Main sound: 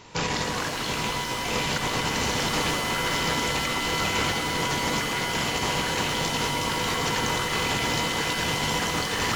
pump